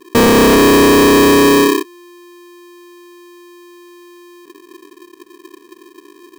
made with vital synth